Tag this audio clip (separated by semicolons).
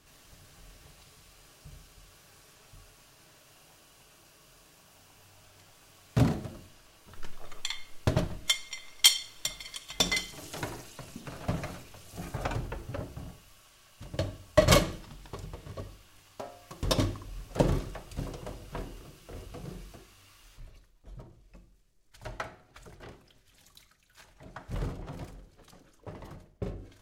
water; up; rinse; washing; dishes; wash; off